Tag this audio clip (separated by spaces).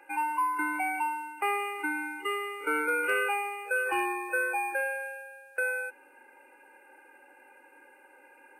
Cream Ice Truck